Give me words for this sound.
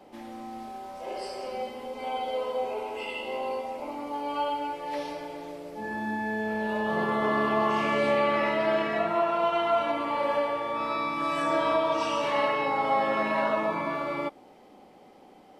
15.05.2010: about 15.00. The Church of the Sacred Heart of Jesus on Cieplicka street in Jelenia Gora-Sobieszow (Lower Silesia in south- west Poland). The requiem. The hymn singing by the nun and the congregation. At the end of the recording - the beginning of Alleluia!